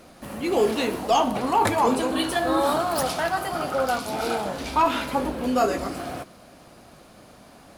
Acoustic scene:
cafe